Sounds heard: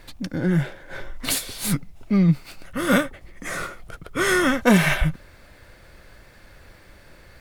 crying and sobbing, human voice